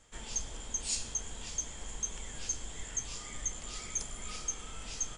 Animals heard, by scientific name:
Adenomera diptyx